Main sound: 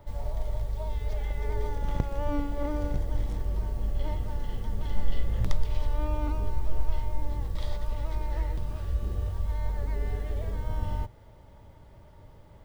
mosquito